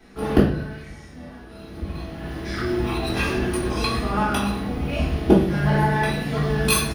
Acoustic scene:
restaurant